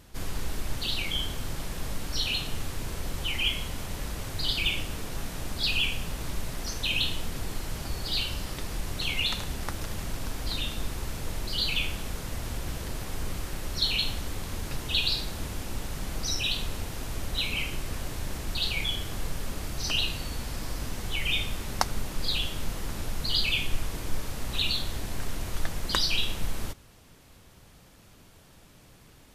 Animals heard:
Black-throated Blue Warbler, Red-eyed Vireo